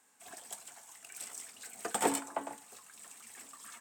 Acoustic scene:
kitchen